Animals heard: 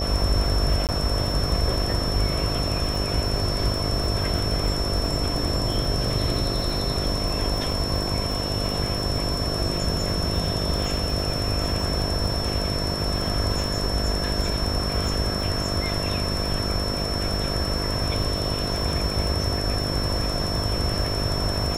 Song Sparrow